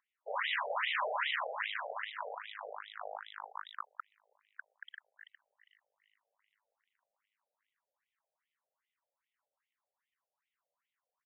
nord glitch 013
A noisy that breaks up into a big bass sound. Created with FM feedback using a Nord Modular synth.
glitch, fm, bass, fade, noise, loud, digital, nord